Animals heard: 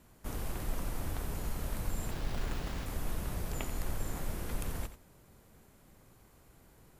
Brown Creeper